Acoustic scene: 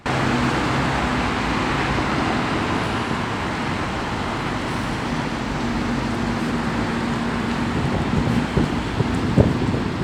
street